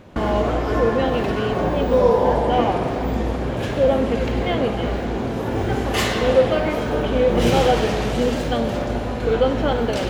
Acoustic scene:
crowded indoor